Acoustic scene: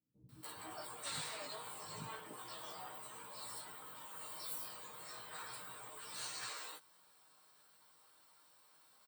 park